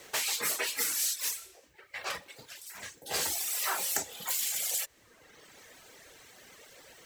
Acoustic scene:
restroom